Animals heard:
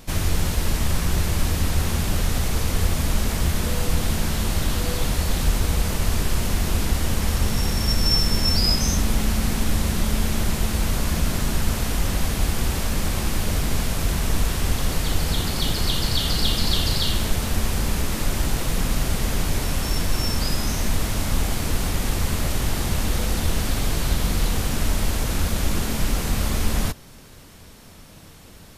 Black-throated Green Warbler, Ovenbird